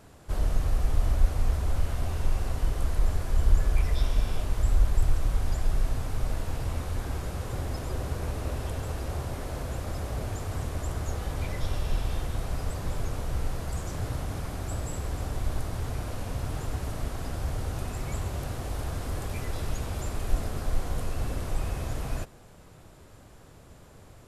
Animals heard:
Black-capped Chickadee, Red-winged Blackbird